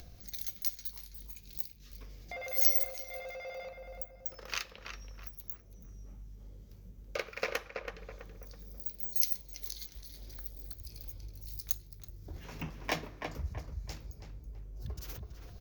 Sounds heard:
bell ringing, keychain, wardrobe drawer open close